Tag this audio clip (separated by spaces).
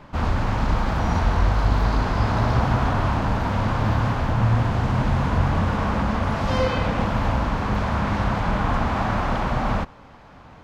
boulevard busy Canada heavy medium Montreal trucks wider